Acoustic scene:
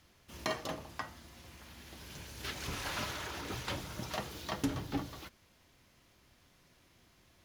kitchen